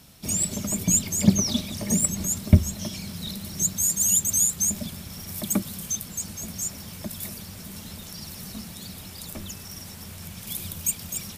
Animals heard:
Red-cheeked Cordonbleu